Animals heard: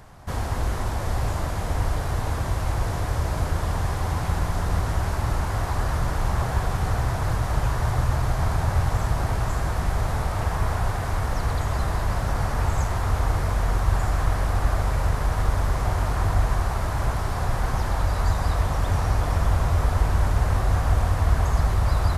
American Goldfinch, American Robin